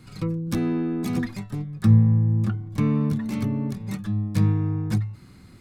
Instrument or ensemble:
acoustic guitar